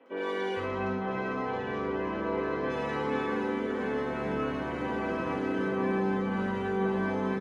organ tutti
tryumfy króla niebieskiego
church, forte, fortissimo, organ, orgel, tutti